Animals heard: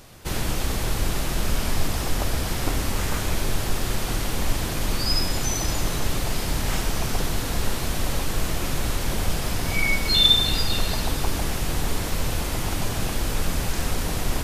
Hermit Thrush